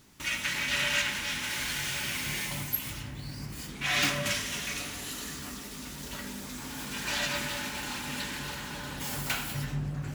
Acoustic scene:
restroom